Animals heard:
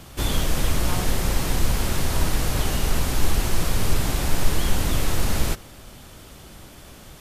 Red-eyed Vireo